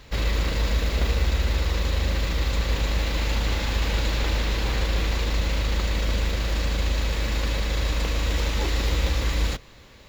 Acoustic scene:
street